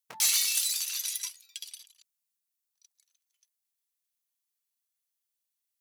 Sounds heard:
shatter, glass